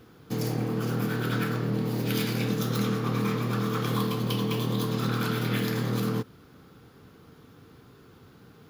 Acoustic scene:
restroom